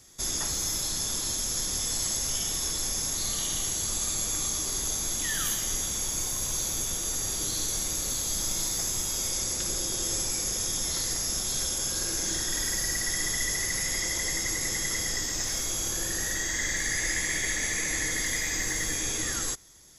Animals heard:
Buff-throated Woodcreeper, Cinnamon-throated Woodcreeper, Collared Forest-Falcon, Hauxwell's Thrush, unidentified bird